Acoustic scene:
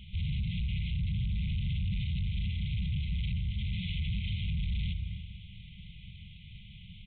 residential area